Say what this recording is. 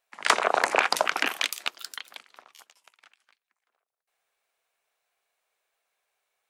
S O 1 Rocks Falling 01
Sound of small rocks hitting the ground. This is a mono one-shot.
Drop, Falling, Foley, Impact, Rocks, Stones